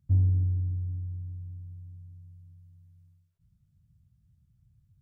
Tom2-Soft3
These are samples I have recorded in my rehearsal room/studio. It's not a fancy studio, but it's something. Each drum is recorded with an SM57 on the top head and an SM58 on the resonant head, which have been mixed together with no phase issues. These samples are unprocessed, except for the kick drum which has had a slight boost in the 80hz region for about +3db to bring out that "in your chest" bass. The samples are originally intended to be used for blending in on recorded drums, hence why there aren't so many variations of the strokes, but I guess you could also use it for pure drum programming if you settle for a not so extremely dynamic and varied drum play/feel. Enjoy these samples, and keep up the good work everyone!
drum, snare, studio, unprocessed, 24, hard, bit, kick, tom, medium, recorded, sample, soft, erkan, instrument, floor, bass, dogantimur